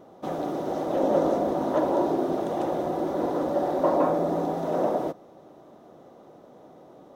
GGB 0407 Suspender SE07SW N
Contact mic recording of the Golden Gate Bridge in San Francisco, CA, USA at SE suspender cluster 7, SW cable. Recorded August 20, 2020 using a Tascam DR-100 Mk3 recorder with Schertler DYN-E-SET wired mic attached to the cable with putty. Normalized after session.
suspender, contact-microphone, cable, San-Francisco, wikiGong, contact, DYN-E-SET, bridge, Tascam, Schertler, contact-mic, steel, field-recording, Golden-Gate-Bridge, mic, metal, DR-100-Mk3